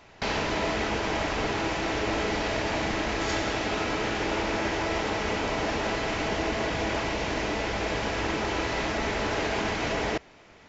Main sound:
fan